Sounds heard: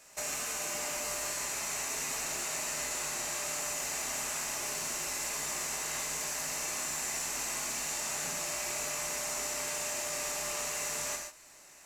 vacuum cleaner